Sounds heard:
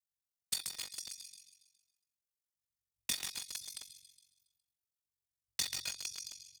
shatter, glass